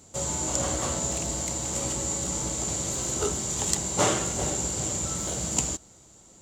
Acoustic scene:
cafe